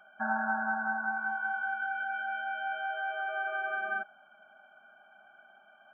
JK Pallas
Musical exploration, ambient textures.
ambient, texture